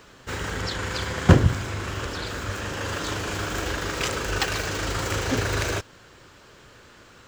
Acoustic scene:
residential area